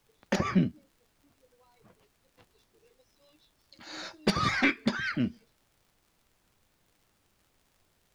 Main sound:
cough